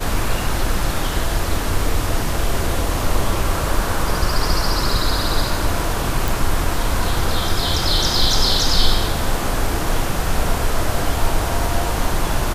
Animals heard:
Ovenbird, Pine Warbler